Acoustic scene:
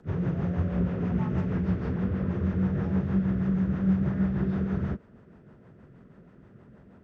subway